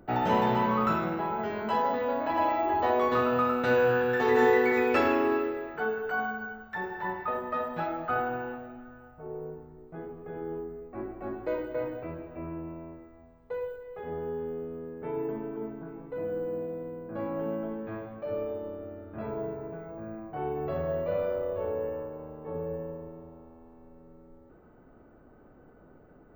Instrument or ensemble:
solo piano